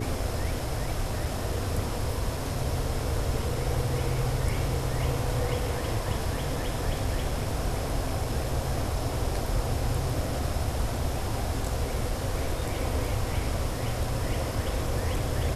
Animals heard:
Northern Cardinal